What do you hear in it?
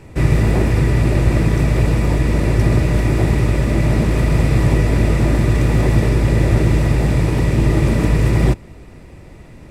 dishwasher under
tascam recording of dishwasher from space under the dishwasher
kitchen-appliances, kitchen